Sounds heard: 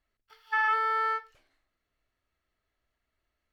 wind instrument and woodwind instrument, musical instrument, music